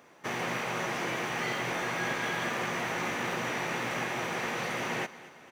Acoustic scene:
cafe